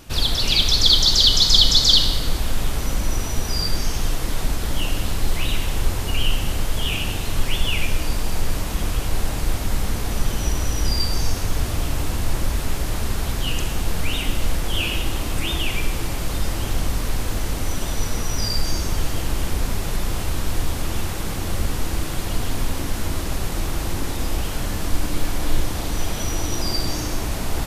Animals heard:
Black-throated Green Warbler, Ovenbird, Scarlet Tanager